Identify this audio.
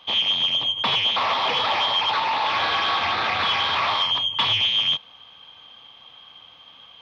pin distotedloop4m
abstract, distorted, glitch, noise, processed